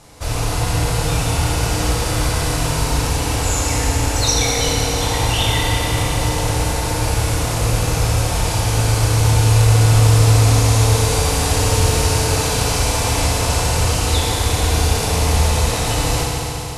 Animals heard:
Gray Catbird